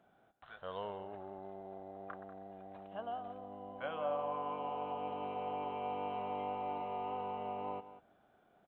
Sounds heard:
singing, human voice